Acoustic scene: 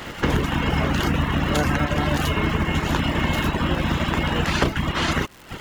park